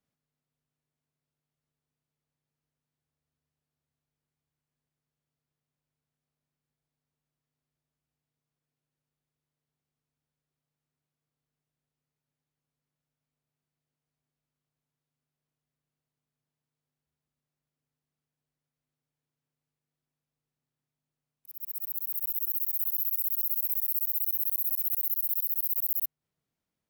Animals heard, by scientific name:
Platycleis escalerai